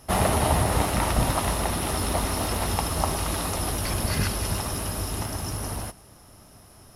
MHDrive Off
Motor-home drives off.
home, automotive, Motor, travel, transport, drive